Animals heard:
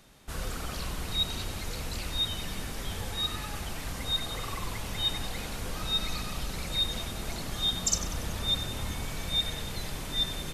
Pygmy Batis, Red-backed Scrub-Robin